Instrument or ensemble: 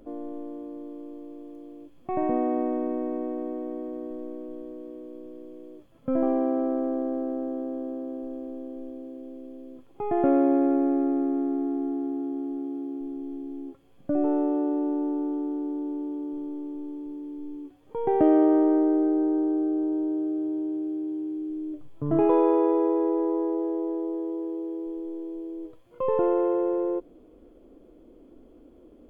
electric guitar